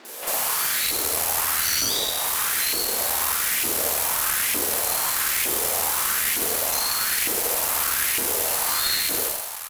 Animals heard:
Hawaii Amakihi, Warbling White-eye